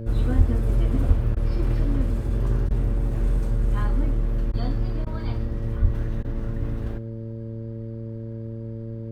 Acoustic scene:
bus